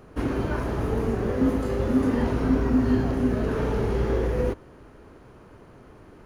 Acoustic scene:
crowded indoor